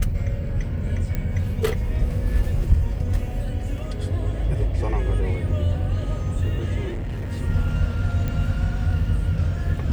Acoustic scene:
car